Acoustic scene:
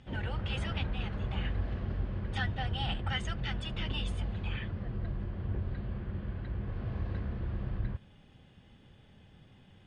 car